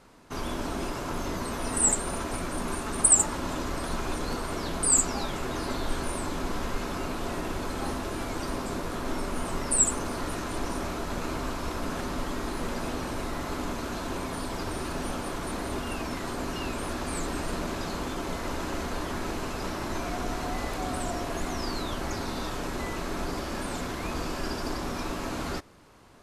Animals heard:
Chestnut-capped Brushfinch, Rufous-collared Sparrow, Tropical Kingbird, Yellow-backed Oriole, unidentified bird